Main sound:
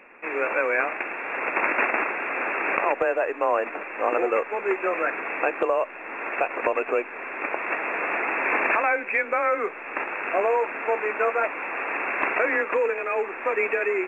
speech